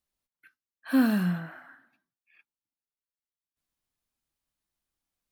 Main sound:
sigh